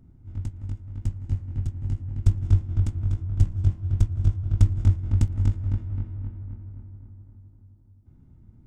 up in space, echomania